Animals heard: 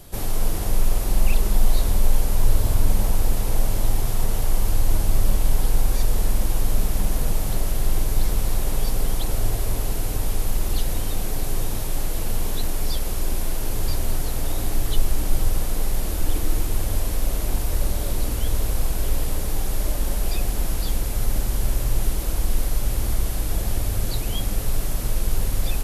Hawaii Amakihi, House Finch